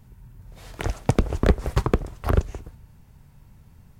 walking footsteps tennis shoes tile floor 5
A man walking on tile floor in tennis shoes. Made with my hands inside shoes in my basement.
floor, footsteps, male, walking